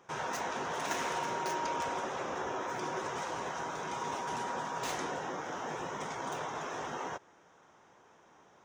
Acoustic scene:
subway station